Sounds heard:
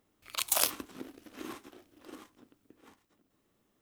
chewing and mastication